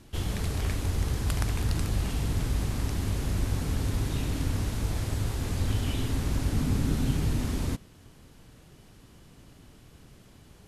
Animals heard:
unidentified bird